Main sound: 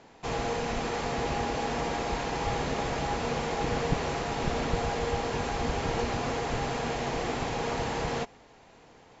fan